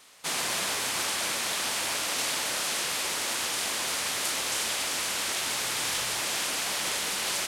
Heavy Rain from Front Porch
Stereo recording of the sound of heavy rain recorded from the front porch of an urban row-home.